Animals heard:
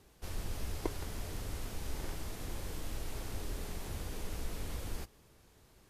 Dark-eyed Junco